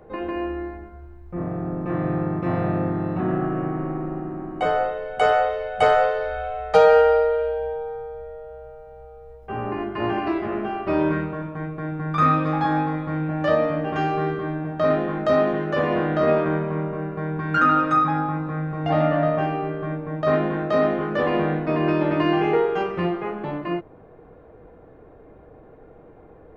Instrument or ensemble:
solo piano